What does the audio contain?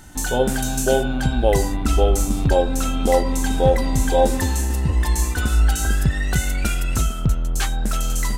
Mixed together
Samples used:
449322__graham-makes__flutey-loops
211869__wikbeats__110-loop
beats, Love-yall, mixed, Thanks, Thanks-For-Help